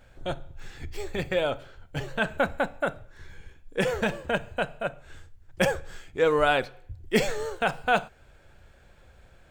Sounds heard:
laughter, human voice